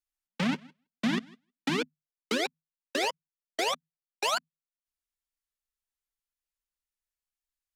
Done with a Synthesizer and some pitching